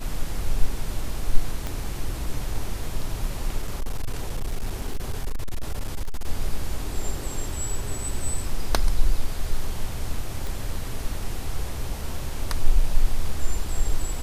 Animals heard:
Golden-crowned Kinglet, Yellow-rumped Warbler